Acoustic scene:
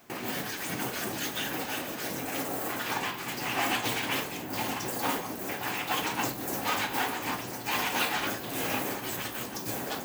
kitchen